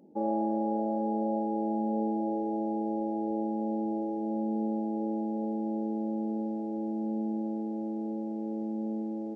Wind Chime, Tolling, A
I loaded one of my wind chime samples into Kontakt, played a simple low major chord and added a ton of reverberation to create this bell-like tolling which works surprisingly effectively.
An example of how you might credit is by putting this in the description/credits:
Originally edited using "Kontakt" and "Cubase" Software on 16th November 2017.
toll, bell, chime, chimes, major, wind, tolling